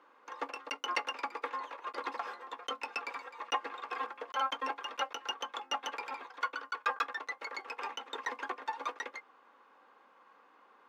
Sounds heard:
bowed string instrument, musical instrument, music